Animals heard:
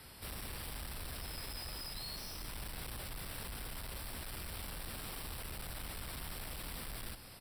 Black-throated Green Warbler